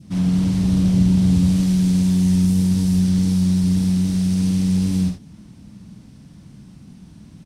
Imitation of distorted bass sound using mouth